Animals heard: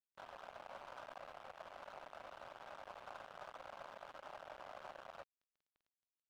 Veery